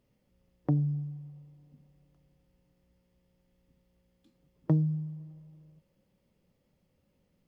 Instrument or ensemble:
electric guitar